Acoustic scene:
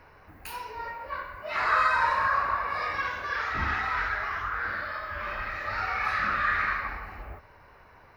crowded indoor